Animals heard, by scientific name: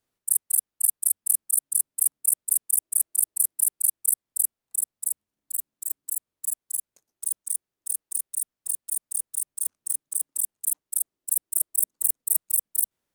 Tettigonia hispanica